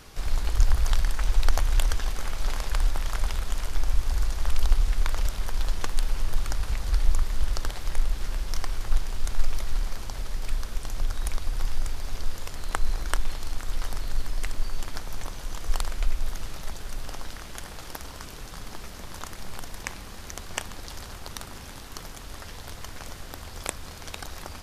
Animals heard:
Winter Wren